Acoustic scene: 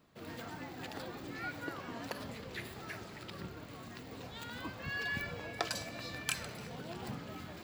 park